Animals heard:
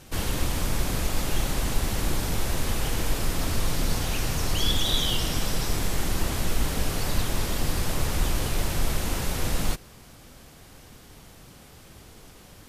Nashville Warbler, Olive-sided Flycatcher